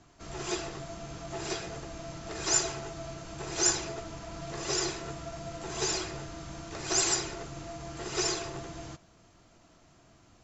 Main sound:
slide rail